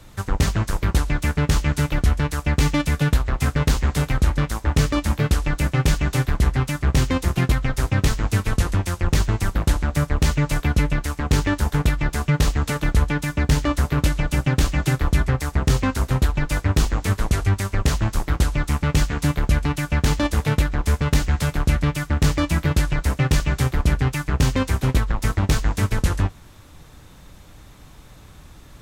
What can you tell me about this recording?
Minibrute + PO-20 Arcade + Misc Drum Samples
110 BPM
Key of Dm